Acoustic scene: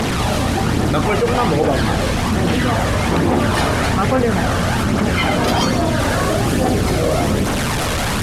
crowded indoor